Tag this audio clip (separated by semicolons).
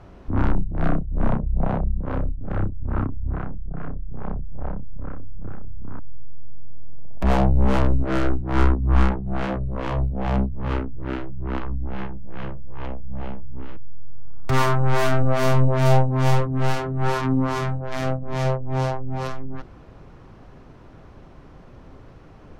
bass; synth; lazerbass